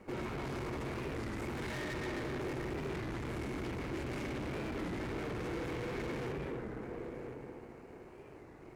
British Museum ambience 2
The ambience of the large spaces of the British Museum in London. Begins with the creaking of a chair. There are voices and lots of natural reverb due to the vast size and hard surfaces. There is also a general background noise from ventilation and heating systems. Minidisc recording May 2008.